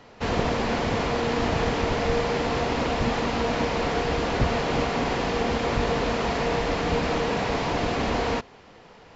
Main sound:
fan